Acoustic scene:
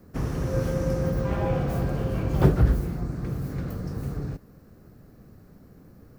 subway